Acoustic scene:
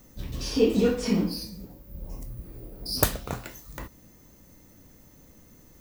elevator